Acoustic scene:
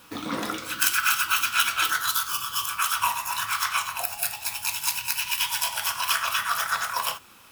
restroom